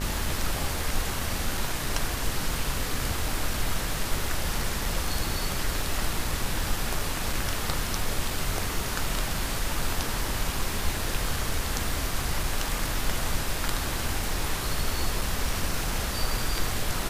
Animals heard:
Black-throated Green Warbler